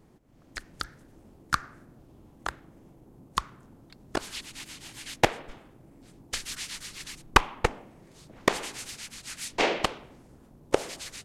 Snap Clap Rumble
cool, lit